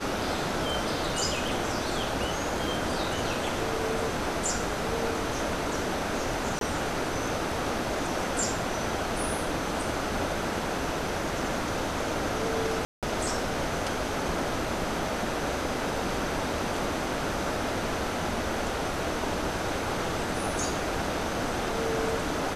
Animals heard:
Rufous-capped Warbler